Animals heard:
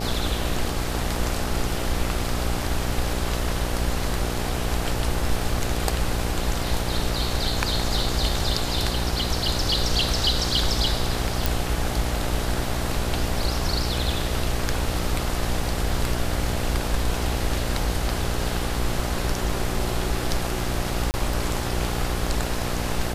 Mourning Warbler, Ovenbird